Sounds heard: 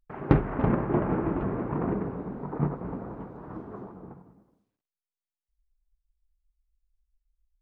thunder, thunderstorm